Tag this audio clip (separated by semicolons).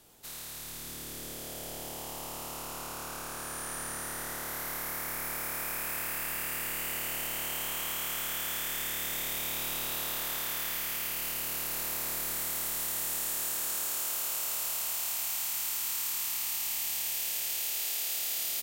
painful; jackhammer; hammer; construction; noise; glitch; surgery; brain-surgery